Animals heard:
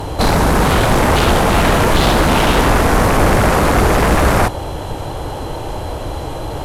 Eastern Wood-Pewee, Scarlet Tanager